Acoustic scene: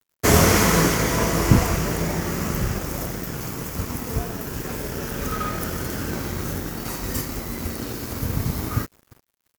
residential area